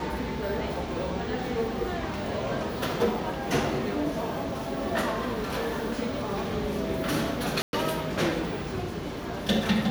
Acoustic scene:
cafe